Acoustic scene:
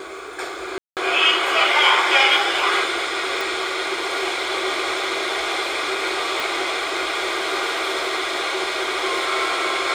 subway